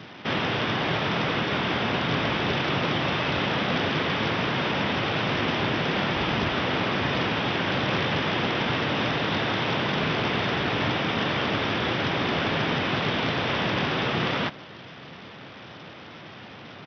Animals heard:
Golden-crowned Kinglet, Mountain Chickadee